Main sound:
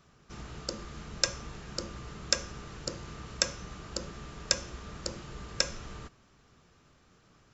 valve